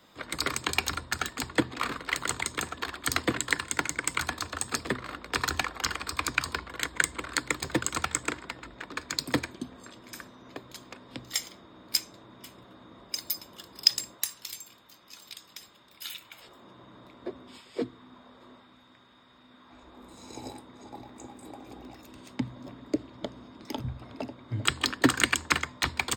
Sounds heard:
keyboard typing, keychain